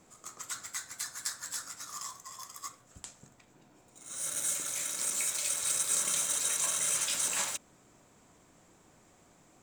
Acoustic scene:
restroom